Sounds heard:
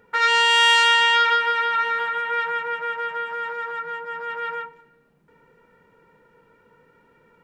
trumpet, brass instrument, musical instrument, music